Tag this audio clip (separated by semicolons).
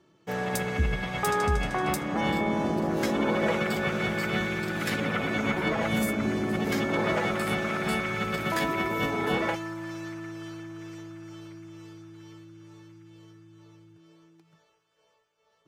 Soundscape; Beat; Glitch